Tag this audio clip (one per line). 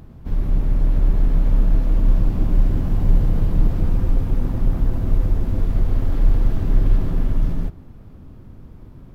synthesized
ambient
storm
wind
night-time